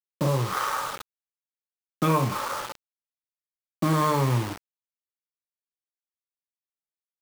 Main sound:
sigh